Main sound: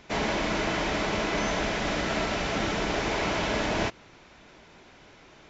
fan